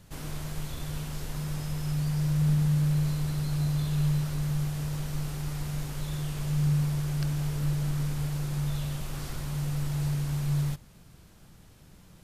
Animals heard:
Black-throated Green Warbler, Blue-headed Vireo, Yellow-rumped Warbler